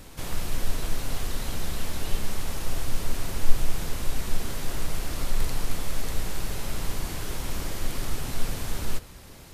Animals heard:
Ovenbird